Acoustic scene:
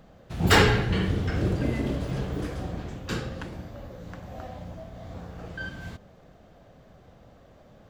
elevator